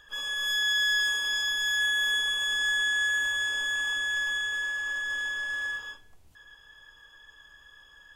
violin arco non vib G#5
violin arco non vibrato
arco, non, vibrato, violin